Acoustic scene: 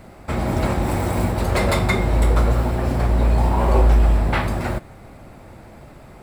restaurant